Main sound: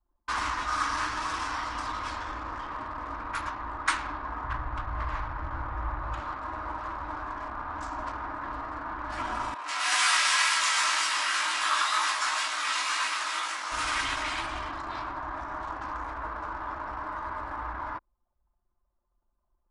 ship or boat